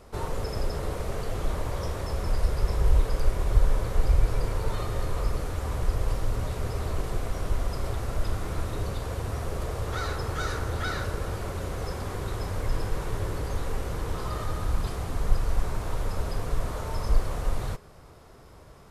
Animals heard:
American Crow, Canada Goose